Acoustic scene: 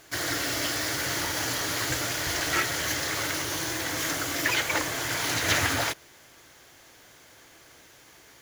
kitchen